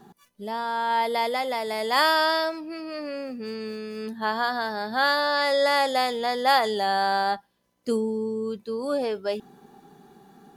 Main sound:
sigh